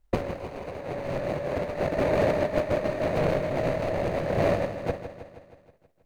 Three recordings of a train leaving an underground station.